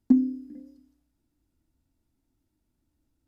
T2 MULTISAMPLE Recording of a wooden tone drum in a music store with a sony DAT walkman and a mono sony mic. Sampled and trimmed with a k2000
acoustic, ethnic, multisample, tone